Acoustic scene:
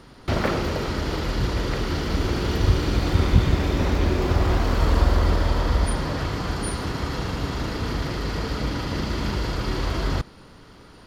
residential area